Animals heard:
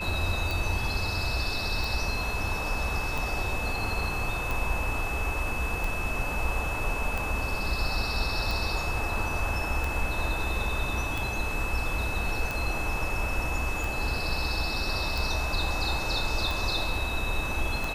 Ovenbird, Pine Warbler, Winter Wren